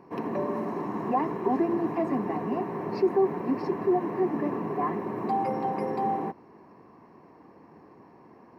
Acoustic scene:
car